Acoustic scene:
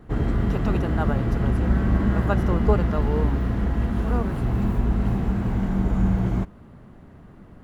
subway